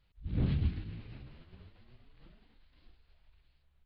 masking tape.3
peeling tape off of a masking tape roll (reverse+pitch down)
weird, pitch, manipulated, MTC500-M002-s14